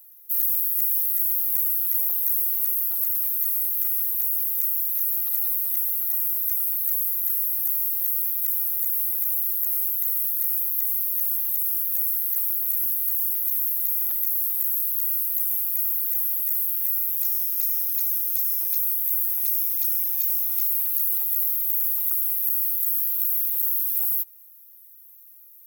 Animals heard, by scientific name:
Pycnogaster jugicola